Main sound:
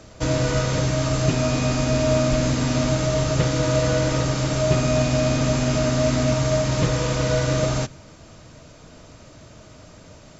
slide rail